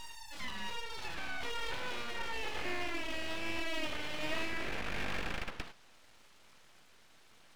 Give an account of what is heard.
Series of squeaky doors. Some in a big room, some in a smaller room. Some are a bit hissy, sorry.